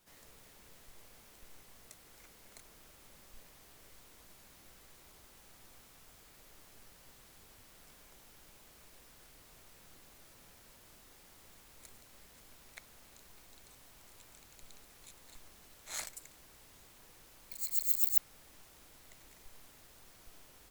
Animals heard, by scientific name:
Parnassiana chelmos